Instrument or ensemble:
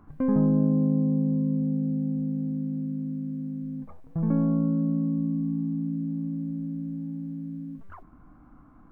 electric guitar